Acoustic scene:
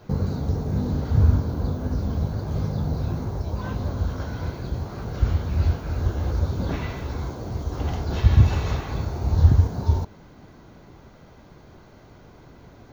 park